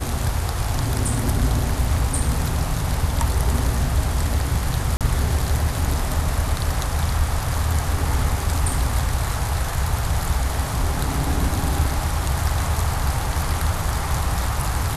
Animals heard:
unidentified bird